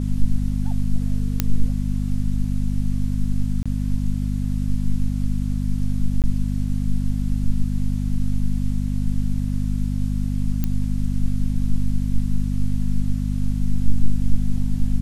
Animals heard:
Hawaiian Petrel